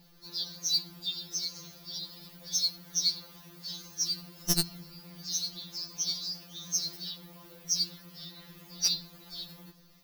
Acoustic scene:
park